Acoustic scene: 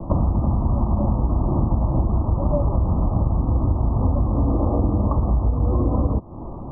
park